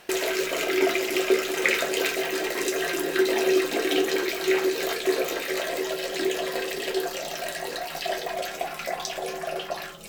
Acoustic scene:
restroom